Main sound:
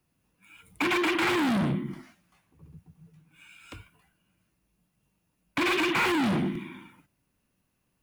throat clearing